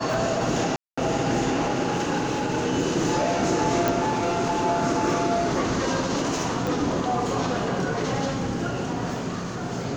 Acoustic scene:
subway station